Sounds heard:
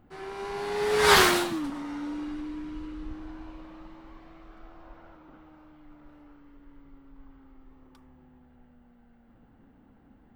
motorcycle, accelerating and revving and vroom, motor vehicle (road), vehicle, engine